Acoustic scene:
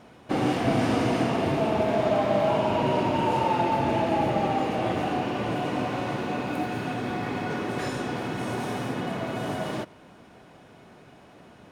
subway station